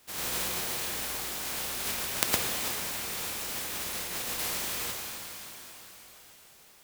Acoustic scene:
cafe